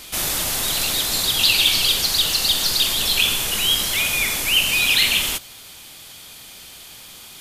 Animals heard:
Ovenbird, Red-eyed Vireo, Rose-breasted Grosbeak